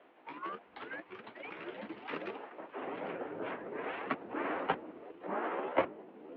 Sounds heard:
keyboard typing, wardrobe drawer open close